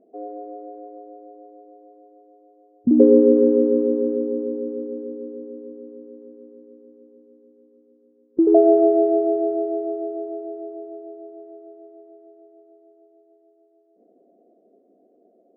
Magic Stars Retro Sparkle
A magic spell or shine sound effect with a retro vibe.